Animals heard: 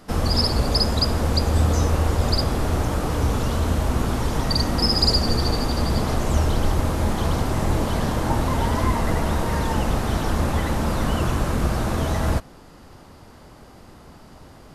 Tropical Kingbird